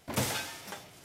die single 1
die, industrial, machine, factory, field-recording, metal, processing
die, factory, field-recording, industrial, machine, metal, processing